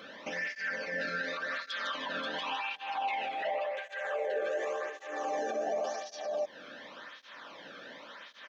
Fmaj-85-rythmpad1
Pad, created for my album "Life in the Troposphere".
pad, ambient